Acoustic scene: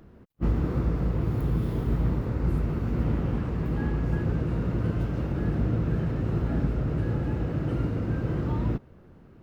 subway